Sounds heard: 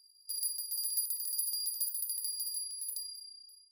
bell